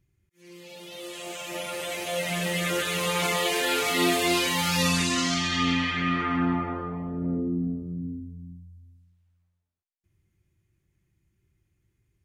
GremlinSineWTPadF2160bpm
Gremlin Sine WT Pad F2 - Wavetable synthesis with the synth of the same name by Ableton. Using the formant gremlin and harmonic sine wavetables and modulating the lfo speeds of the scanning wavetable to give it that slowing down effect. Followed by some light chorus and mid side eqing